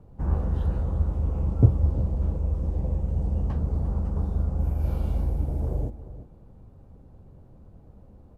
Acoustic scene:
bus